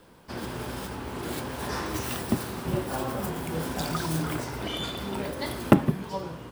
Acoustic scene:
restaurant